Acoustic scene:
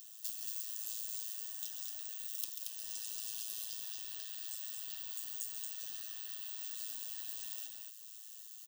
elevator